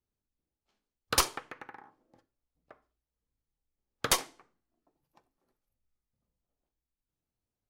A forceful smack of a foosball against the piece of wood at the back of the goal.